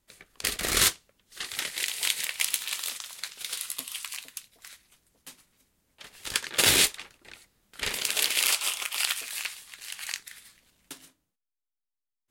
002 - Rip Page From Notebook & Toss in Trash
Field-Recording, Rustle, Crinkle, Paper, Rip